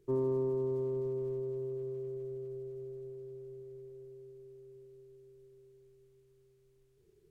C, on a nylon strung guitar. belongs to samplepack "Notes on nylon guitar".